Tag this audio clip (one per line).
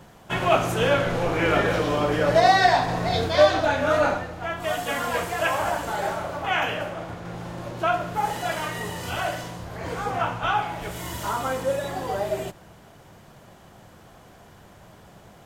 brazil
free
people
field-recording
brasil
cachoeira
market